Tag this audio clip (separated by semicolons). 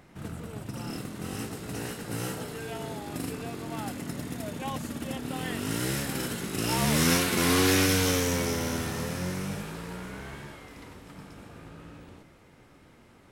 engine; ignition; piaggio; start; vespa